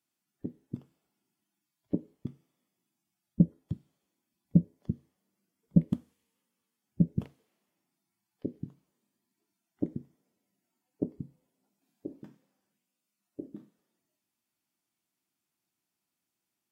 Wobble with plastic (similar with pasteboard)
board, wobble, agaxly, plastic, piece